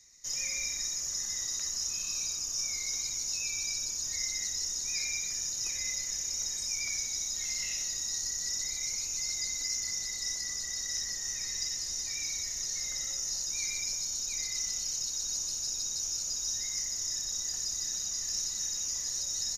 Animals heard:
Cobalt-winged Parakeet, Goeldi's Antbird, Gray-fronted Dove, Hauxwell's Thrush, Rufous-fronted Antthrush, Thrush-like Wren